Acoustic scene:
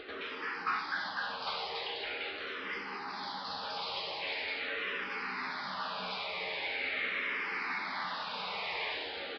restroom